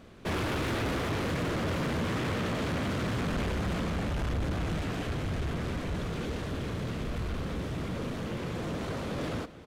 storm sea close
Heavy wind recorded at the coast of western Norway